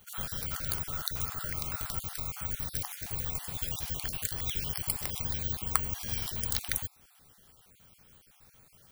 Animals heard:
American Crow, Blue Jay, Scarlet Tanager